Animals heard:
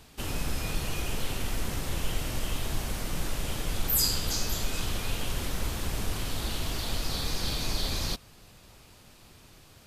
Black-throated Green Warbler, Ovenbird, Red-eyed Vireo, Tufted Titmouse, Unknown Mammal